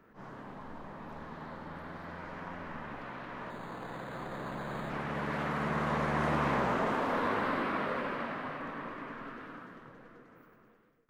Vehicle Car Passby Exterior Mono
Passby Exterior - Peugeot 308.
Gear: Rode NTG4+.
peugeot, exterior, drive, automobile, vehicle, driving, 308, Car, motor, passby, zoom, engine, rode, h5, acceleration, idle